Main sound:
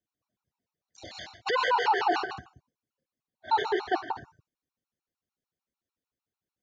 laughter